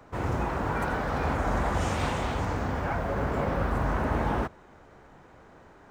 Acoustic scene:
street